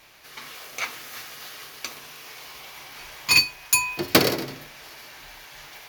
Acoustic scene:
kitchen